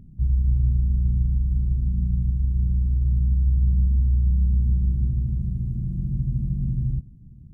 A triple OSC with reverb, delay and echo.
It may be possible that there are some clics and bugs... sorry for that. This one was pretty hard to records properly.
darkness, reverb, sorrow, echo, gloomy, osc, black, space, evil, fx, glitch, dull, effect, deep, dark, shape, odds, cavern, cavernous